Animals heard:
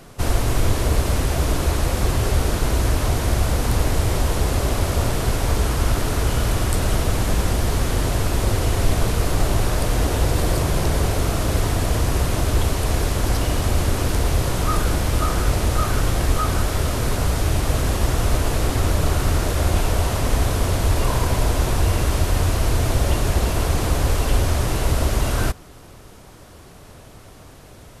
American Crow, Common Raven